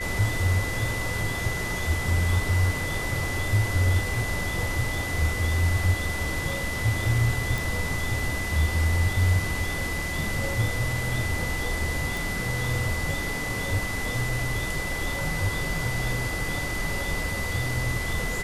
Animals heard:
Chestnut-capped Brushfinch